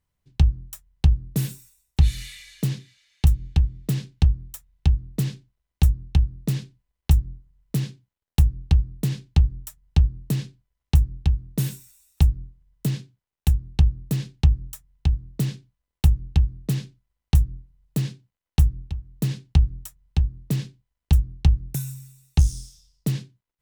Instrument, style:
drum kit, rock